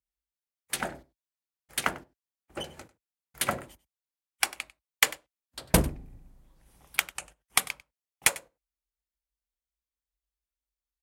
Open close lock unlock door
Open and close lock and unlock door
close, door, lock, open, unlock